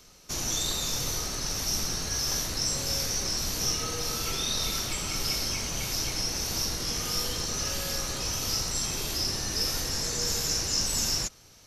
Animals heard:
Little Tinamou, Piratic Flycatcher, Plain-winged Antshrike, Undulated Tinamou, White-winged Becard, unidentified bird